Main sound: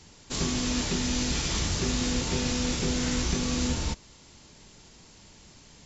slide rail